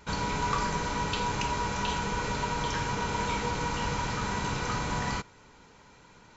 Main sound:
pump